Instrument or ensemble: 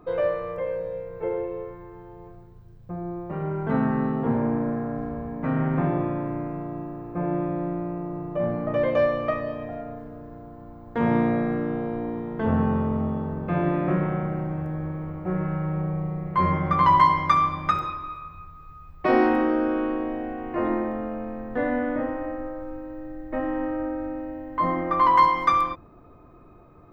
solo piano